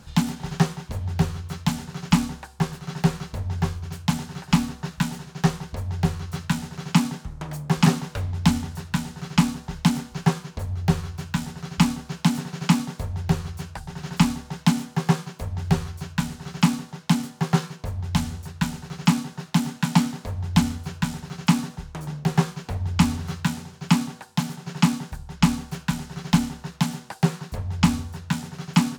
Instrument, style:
drum kit, neworleans